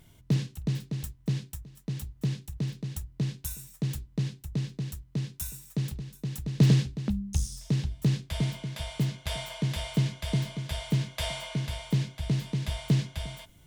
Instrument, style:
drum kit, afrocuban